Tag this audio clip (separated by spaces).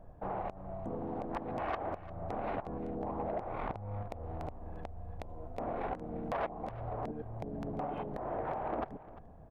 abstract broken digital electric freaky futuristic glitch machine mechanical noise sound-design strange